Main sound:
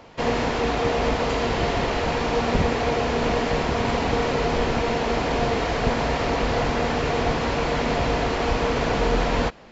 fan